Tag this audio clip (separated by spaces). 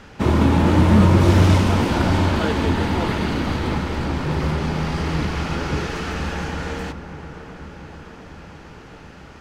street tram tramway city russia streetcar transport field-recording traffic